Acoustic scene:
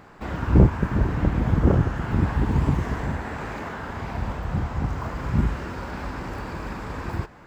street